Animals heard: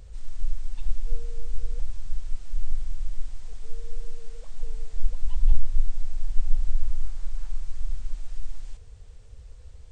Hawaiian Petrel